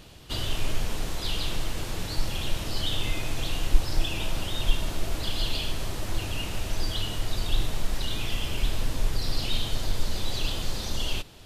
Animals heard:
Ovenbird, Red-eyed Vireo